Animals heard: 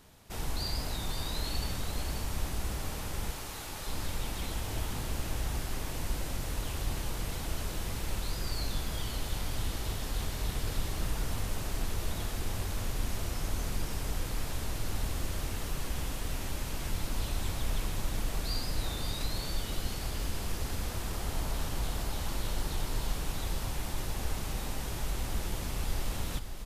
Blue-headed Vireo, Brown Creeper, Eastern Wood pewee, Mourning Warbler, Ovenbird